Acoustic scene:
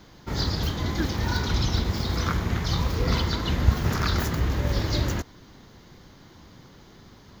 park